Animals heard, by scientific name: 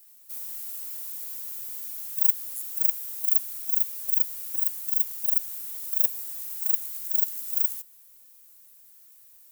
Platycleis albopunctata